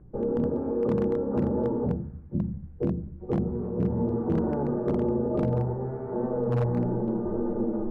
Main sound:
chainsaw